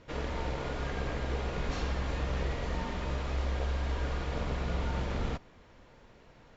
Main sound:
fan